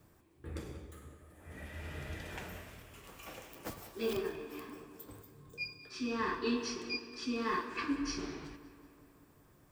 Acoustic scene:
elevator